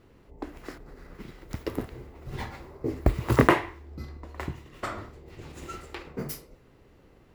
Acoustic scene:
elevator